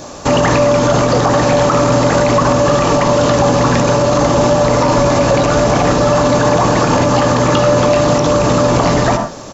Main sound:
pump